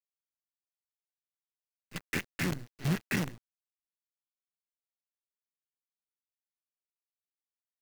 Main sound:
throat clearing